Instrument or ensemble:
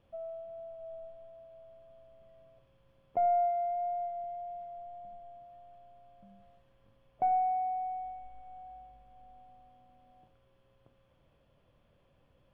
electric guitar